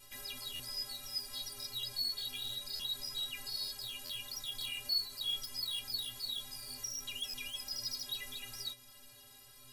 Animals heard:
Eurasian Skylark